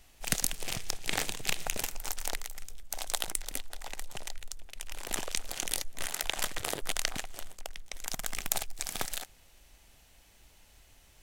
Tea Bag. Recorded with Behringer C4 and Focusrite Scarlett 2i2.
tea, wrap, sound, crackle